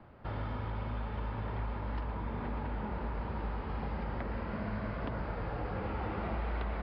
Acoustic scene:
street